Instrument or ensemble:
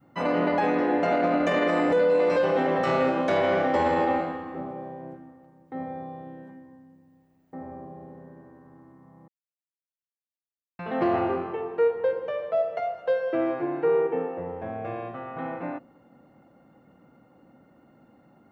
solo piano